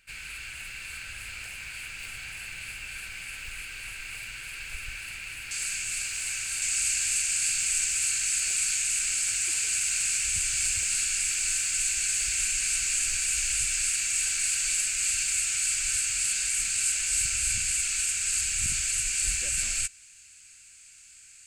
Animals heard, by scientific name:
Psaltoda moerens